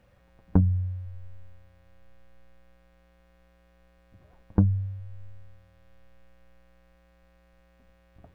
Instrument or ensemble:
electric guitar